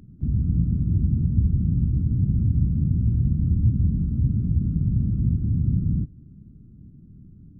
An ambience made from my gas flame sound effect and equalized to create this seamless spaceship ambience.
atmosphere, ambient, sci-fi, soundscape, drone, background, space-ship, background-sound, ambience, ambiance, space